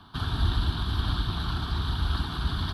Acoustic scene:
park